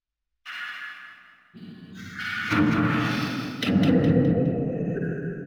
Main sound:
cough